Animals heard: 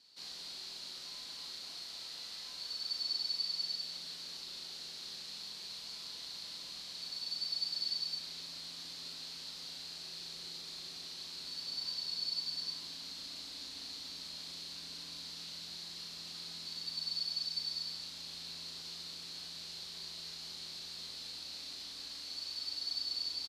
Dark-eyed Junco